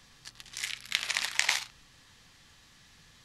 pills in a jar 01 shuffle 03
Jar of pills shaken.
pills, bottle, one-shot